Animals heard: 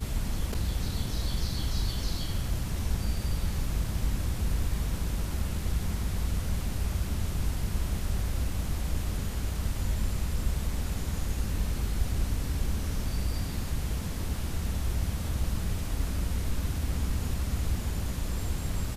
Black-throated Green Warbler, Golden-crowned Kinglet, Ovenbird